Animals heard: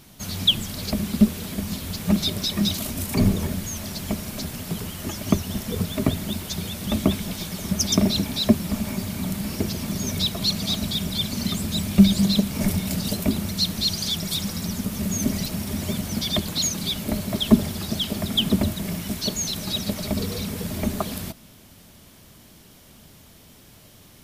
Scarlet-chested Sunbird